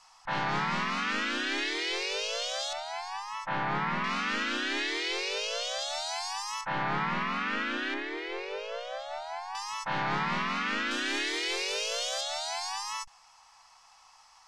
WARP sound
Warp Type sound made with beepbox,